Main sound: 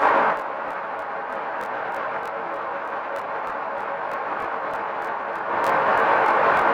wind